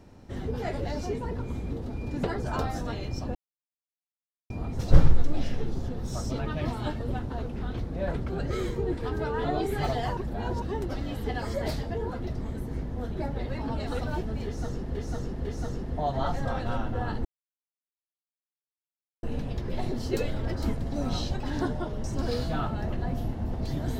On a train line to Wollongong Station, Illawarra Coast, NSW, Australia, 17 June 2017.
cabin, electric-train, passenger, rail, railway, train, transport, travel